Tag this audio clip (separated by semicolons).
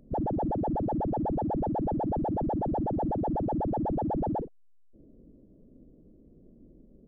bubble; gun